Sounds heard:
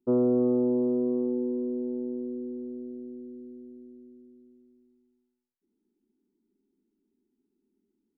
bass guitar, guitar, plucked string instrument, musical instrument, music